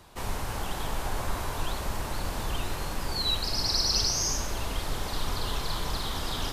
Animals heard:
Black-throated Blue Warbler, Eastern Wood pewee, Ovenbird, Red-eyed Vireo